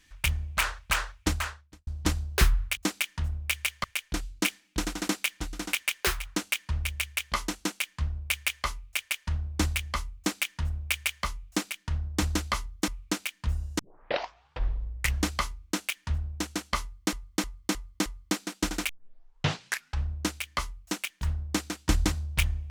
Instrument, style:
drum kit, latin